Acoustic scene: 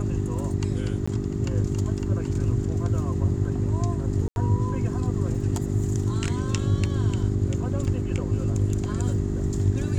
car